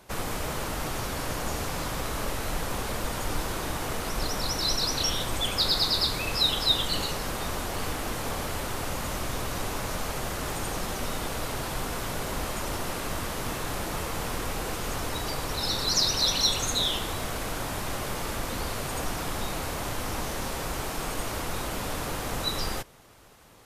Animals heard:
Fox Sparrow, MacGillivray's Warbler, Mountain Chickadee